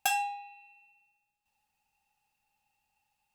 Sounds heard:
bell